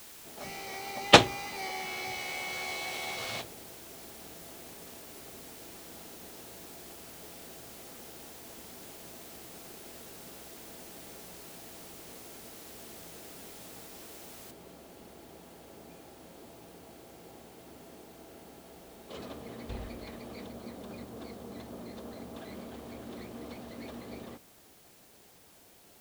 The sound of an industrial photocopier recorded from within the A5 tray whilst printing some flyers.
Office, Photocopier, Printing